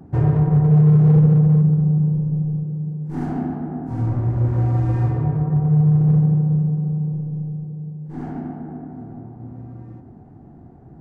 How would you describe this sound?
reverberated and distorted double shot sub-bassI needed aggressive sounds, so I have experienced various types of distortion on sounds like basses, fx and drones. Just distorsions and screaming feedbacks, filter and reverbs in some cases.
dark, illbient, rumble, ambient, bass, soundtrack, electro, atmosphere, scream, score, soob, sub, feedback, deep, low, backline, powerful, horror, ambience, distorsion, punch, tense, suspence, drone, film, pad, creepy, backgroung